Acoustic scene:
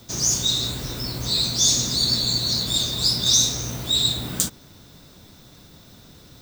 park